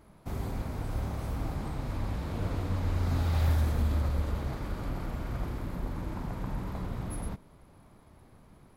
Traffic recorded 1 metre from traffic lights o/s Euston Station, Euston Rd, London, Uk. 1750 hours, March 2008. Edirol R1 using internal microphones. Normalised in Adobe Audition. Stereo. NOTE location voice tag on end of recording